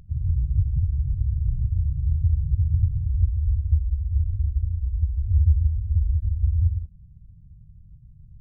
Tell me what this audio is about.
Created by Carmelo Pampillonio for use in the Make Noise Morphagene.
Seismic waves unfurl across the surface of the Earth at massive magnitudes over deep geologic time; their ripples slowly circumnavigating across the breadth of the entire planet multiple times before dimming out. The easiest way to transpose seismic waves into sound and render them audible to human hearing is to play them at a much faster speed via a time-frequency transform. I consider this, along with my work with VLF waves, to be documentary practices, where I leave the sounds completely raw and unedited to preserve the general characteristics of the vibrations as much as possible. The act of rendering these waves sensible requires an adjustment — or attunement — of our intuitions of time and scale to degrees which exceed what is generally considered normal and familiar. Conversions like this help us to slide up and down different spatiotemporal dimensions to consider things from varying viewpoints.